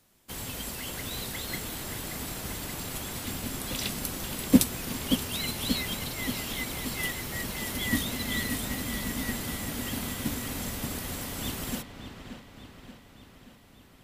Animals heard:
African Gray Hornbill, Red-backed Scrub-Robin